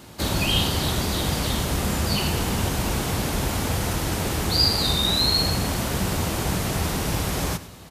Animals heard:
Black-throated Green Warbler, Blue-headed Vireo, Eastern Wood pewee, Ovenbird